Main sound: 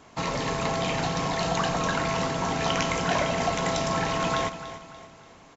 pump